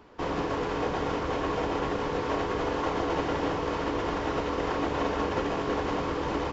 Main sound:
pump